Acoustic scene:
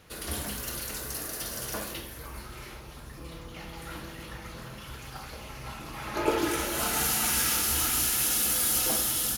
restroom